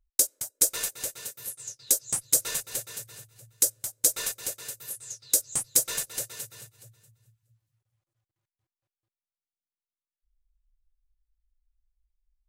tap ass140
hat loop with fx